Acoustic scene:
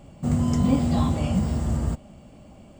bus